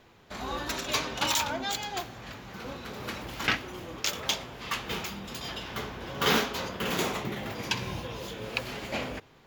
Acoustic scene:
restaurant